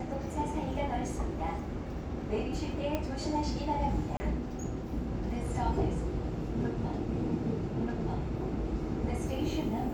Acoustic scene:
subway